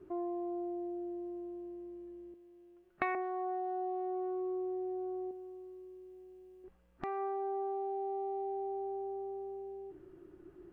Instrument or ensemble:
electric guitar